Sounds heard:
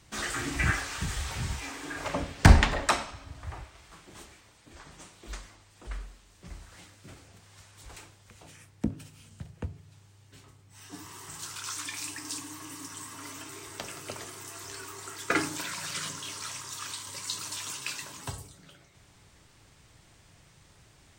door open close, footsteps, running water, toilet flushing